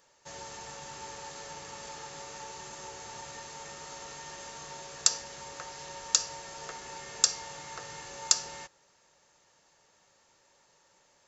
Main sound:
valve